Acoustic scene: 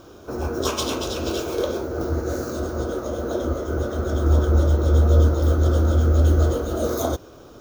restroom